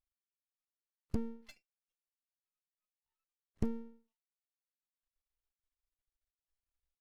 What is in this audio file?
open whiskey bottle
A whiskey bottle being opened.
Recorded with a Zoom h1.
whiskey, bottle, open